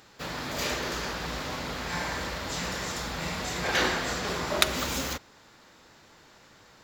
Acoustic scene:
cafe